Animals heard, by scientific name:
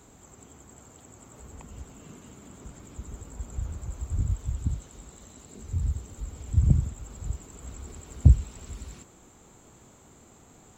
Gryllodes sigillatus